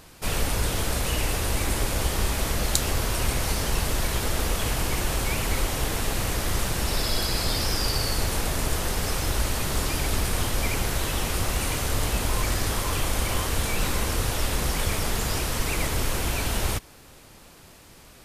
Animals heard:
Common Raven, Orange-crowned Warbler